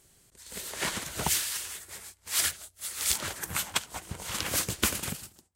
cardboard, paper, box, foley, moving, scooting, handling,